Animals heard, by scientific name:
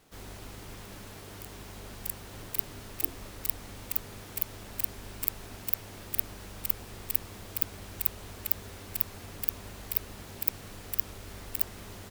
Antaxius spinibrachius